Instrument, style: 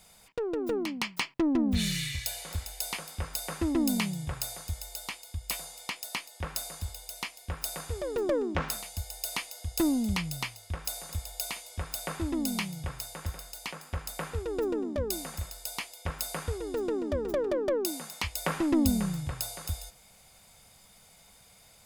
drum kit, latin